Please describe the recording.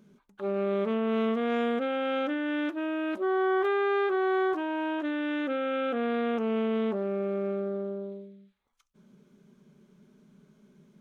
Sax Alto - G minor
Part of the Good-sounds dataset of monophonic instrumental sounds.
instrument::sax_alto
note::G
good-sounds-id::6835
mode::natural minor
sax, scale, neumann-U87, good-sounds, alto, Gminor